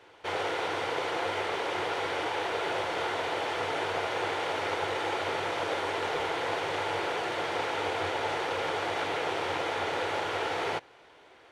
electric water boiler 2
Heating cold water in an electric water boiler - kettle until boiling and automatic switch off. Notice the different sounds which develop during increasing temperature. Sony ECM-MS907, Marantz PMD671.
heating, boiling, bubble